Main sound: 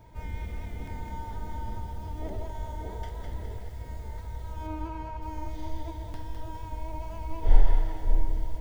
mosquito